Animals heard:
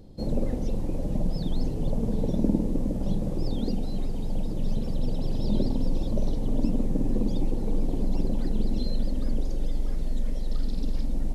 Hawaii Amakihi, Warbling White-eye